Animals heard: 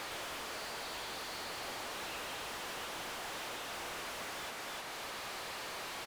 Pine Warbler, Red-eyed Vireo